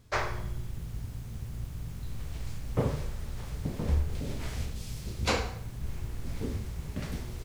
bath mic far
this impulse response was capture inside the 4th floor womens bathroom at the arts place using the zoom h2
space, convolution, reverb, impulse-response, bathroom